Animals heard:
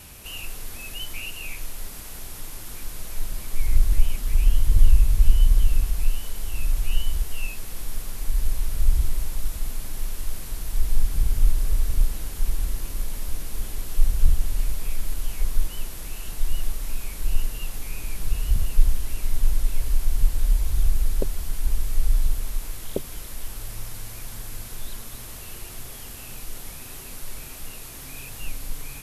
Chinese Hwamei